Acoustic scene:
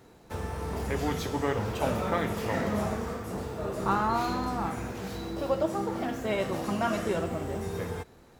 cafe